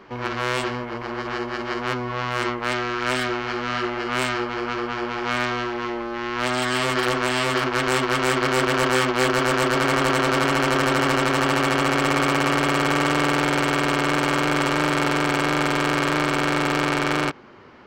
interference is a interesting phenomenon. I blow a bass tone and add my own voice, First I adjust my voice to same wavelength as the instrument, then I change my voice linearily, and you can follow how you get a 3rd tone, which is either a+b or a-b.
frequency, interference, sound